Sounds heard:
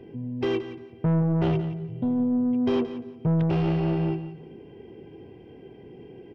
electric guitar, guitar, plucked string instrument, musical instrument, music